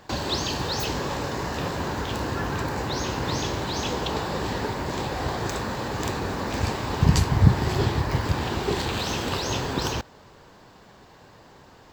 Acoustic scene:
park